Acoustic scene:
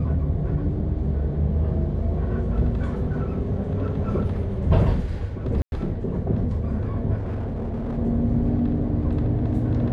bus